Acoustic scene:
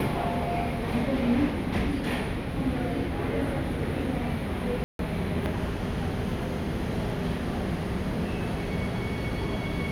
subway station